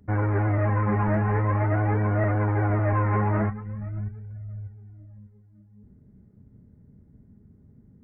THE REAL VIRUS 12 - FUZZBAZZPHLANGE -G#2
This is a fuzzy bass sound with some flanging. All done on my Virus TI. Sequencing done within Cubase 5, audio editing within Wavelab 6.
lead, flange, multisample, bass